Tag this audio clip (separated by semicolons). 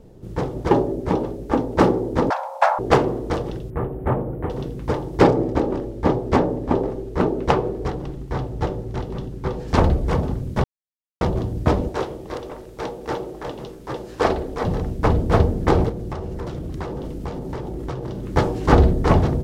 drum; experimental; rythms